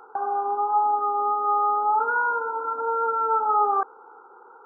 mystical singing 1
scifi, mystical, siren, singing, processed, fantasy